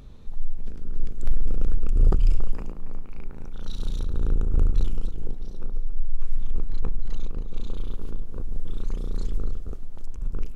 I recorded my cat Tails eating a treat. She was purring and making weird noises as she ate. Have fun! It's cool to speed it up / slow it down :D
cat, eating, field-recording, purring, sound, weird